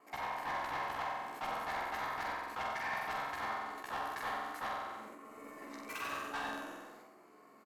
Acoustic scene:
kitchen